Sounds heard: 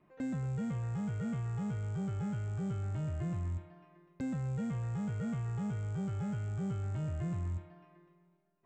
piano, keyboard (musical), musical instrument, music